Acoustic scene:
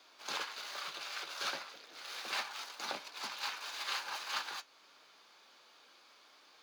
kitchen